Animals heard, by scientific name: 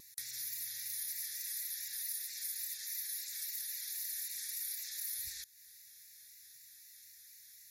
Psaltoda harrisii